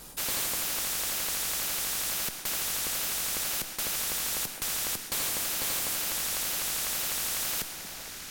these are from LSDJ V 3.6 Compliments of a friend in Scotland.
Song 1 - 130 BPM
Song 2 - 110
Song 3 - 140
Take them and EnjoI the rush~!
gameboy, melodies, construction, nanoloop, littlesounddestructionjockey, lsdj, drums